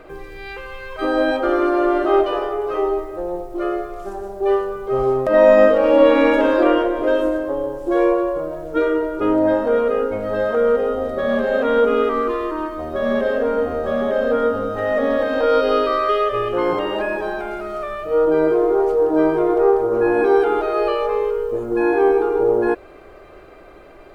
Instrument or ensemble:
wind octet